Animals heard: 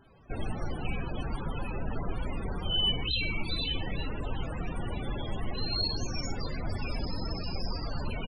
Hermit Thrush, Orange-crowned Warbler